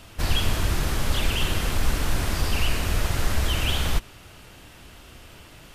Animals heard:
Red-eyed Vireo